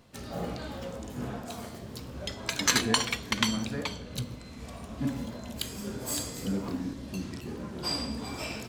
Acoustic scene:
restaurant